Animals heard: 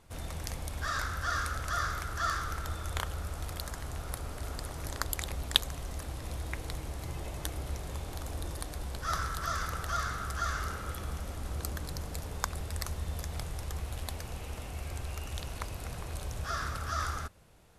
American Crow